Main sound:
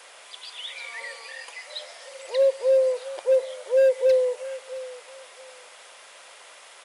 bird chirp